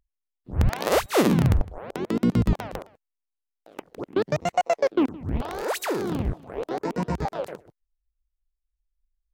Glitch Vinyl Scratch
fracture, record, scratch, scratching, scrub, tape, vinyl